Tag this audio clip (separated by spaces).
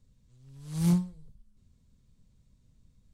motorcycle mouth passing